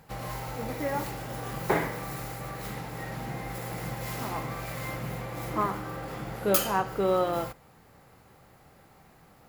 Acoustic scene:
crowded indoor